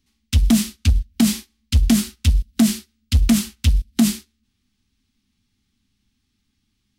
This is a really punchy drum loop that runs at 172 BPM